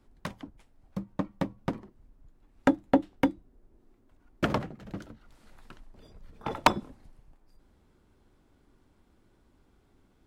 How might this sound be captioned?
recycled bin bottles
various bottle hits, plastic and glass, as if tossed into a bin with others